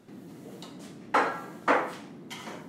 FX - golpe metalico
beat, metal